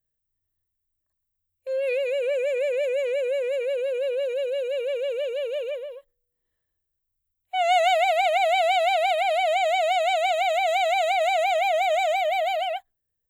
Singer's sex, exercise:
female, long tones